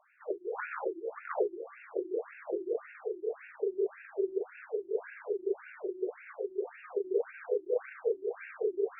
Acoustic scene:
street